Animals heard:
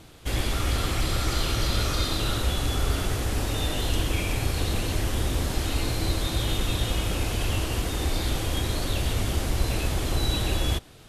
Black-capped Chickadee, Red-eyed Vireo, Veery